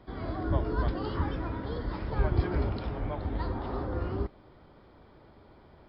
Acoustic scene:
park